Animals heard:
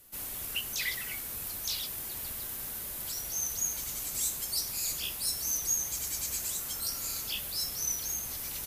African Gray Flycatcher, Common Bulbul, White-browed Sparrow-Weaver